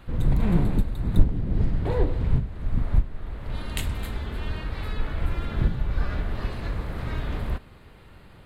Waterloo, installation at south bank